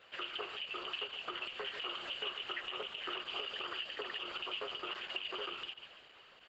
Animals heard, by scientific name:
Boana bischoffi, Boana faber, Elachistocleis bicolor, Physalaemus cuvieri, Scinax perereca, Sphaenorhynchus surdus